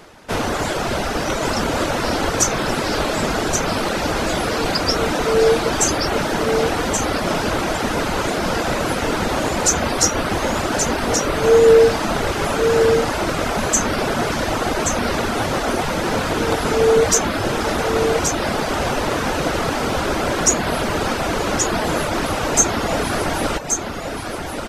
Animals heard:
Rufous-capped Warbler